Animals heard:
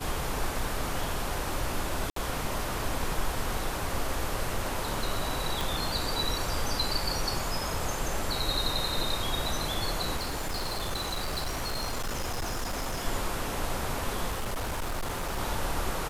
Winter Wren